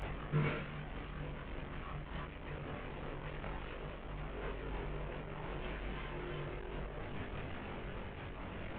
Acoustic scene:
elevator